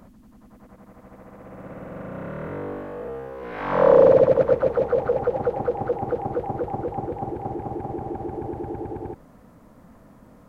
ice fx
Some sound effect made of a cracking ice sample, processed in ableton.